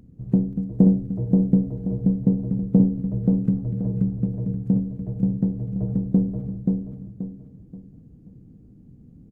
Stairs Drum Loop
ZOOM H4 recording of drumming on the spiral staircase in my home.
drumming, loop, metallic, spiral-staircase, stairs